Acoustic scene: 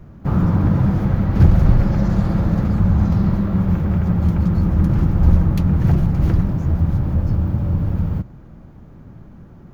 car